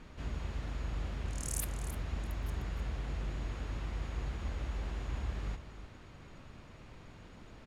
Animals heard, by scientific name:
Lluciapomaresius stalii